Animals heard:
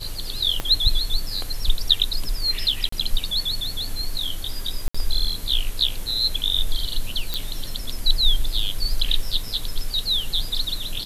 Eurasian Skylark